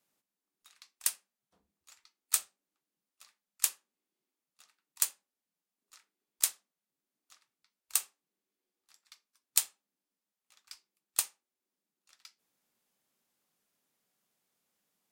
Recording of a 9mm pistols mechanics using a Sony PCM m-10.